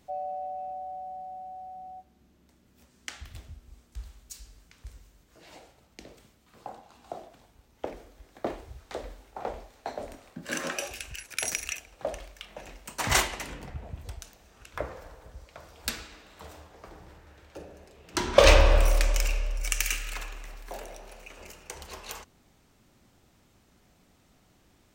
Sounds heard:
bell ringing, door open close, footsteps, keychain